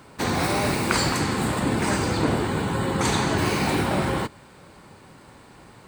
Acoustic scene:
park